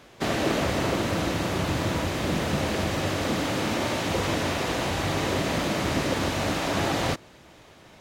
New Year Eve Fireworks 2012/2013 in Herzogenbuchsee (Switzerland). Recorded with my Zoom H2n in MS!
2013, Firework, H2n, new, year, Zoom